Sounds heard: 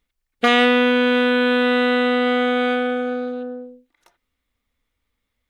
wind instrument and woodwind instrument, musical instrument, music